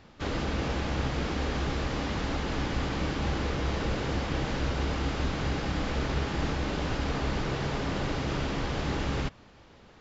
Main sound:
fan